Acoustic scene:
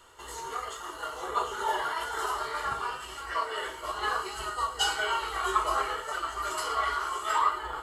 crowded indoor